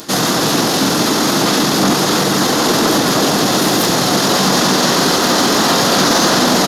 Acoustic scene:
street